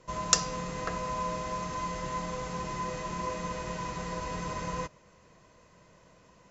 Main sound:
valve